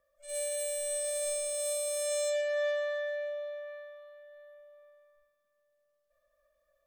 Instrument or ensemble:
psaltery